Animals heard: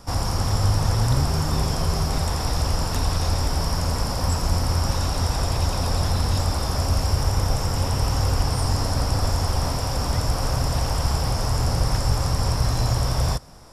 Black-capped Chickadee